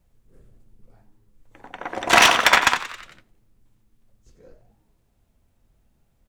FX Blocks Topple 02
With an assist from my daughter, a toppling tower of wooden blocks.